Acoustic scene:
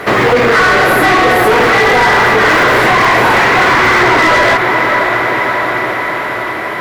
crowded indoor